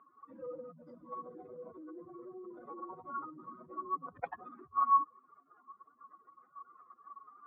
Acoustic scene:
restaurant